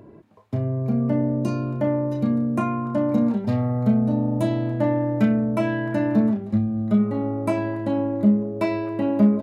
3 Chords by Classical Guitar
This is the sequence with 3 chords on classic acoustic nylon-string guitar, playing by arpeggio, gently and quilty. Minor sentimental mood. Clean signal, without reverb or another different effect.
Chords, quilty, arpeggio, nylon, clean, acoustic, classic, guitar, chord, animato, sentimental, atmosphere, gently, minor